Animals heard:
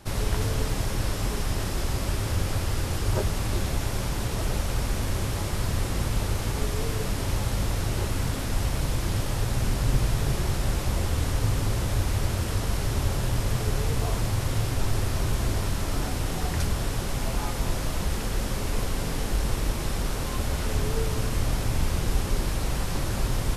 White-tipped Dove